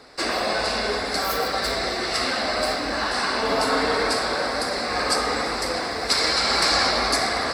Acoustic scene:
subway station